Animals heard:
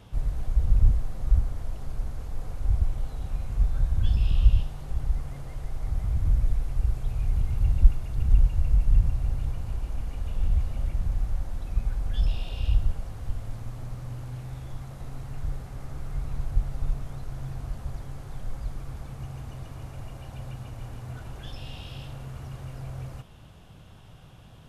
Northern Flicker, Red-winged Blackbird, White-breasted Nuthatch